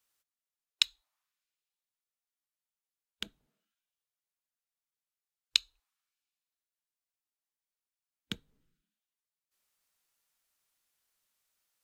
A rocker switch being swithched on and off.
click, domesticclunk, switches, electricity, electric, switch, rocker, off